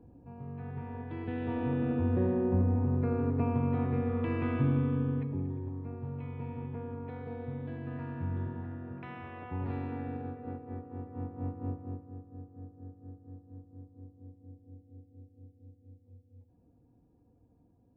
F#add11 moment
A fingerpicked F#add11 chord with tremolo added at the end for suspense.